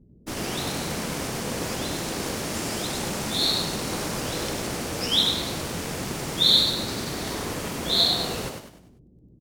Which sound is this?
Ambiance in a forest in France, Gers.wind in the trees, many birds, distant frogs, distant streams.Recorded A/B with 2 cardioid microphones schoeps cmc6 through SQN4S mixer on a Fostex PD4.
ambiance, bird, country, day, forest, france, frogs, gers, tree, wind